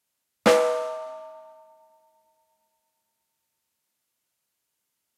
samples in this pack are "percussion"-hits i recorded in a free session, recorded with the built-in mic of the powerbook
drums, snare, unprocessed